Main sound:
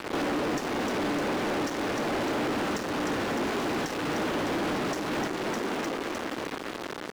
valve